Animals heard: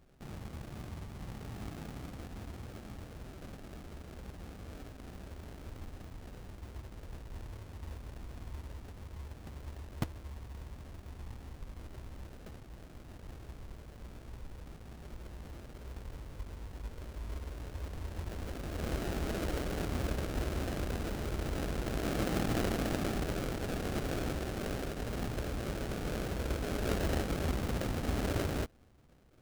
Blue Jay, Canada Goose, Northern Flicker, Red-winged Blackbird